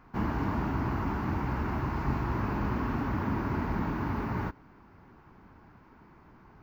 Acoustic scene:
street